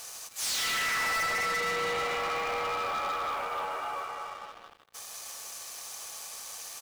Magic, Spell, Sorcery, Enchant, Appear, Ghost.
appear, fantasy, Magic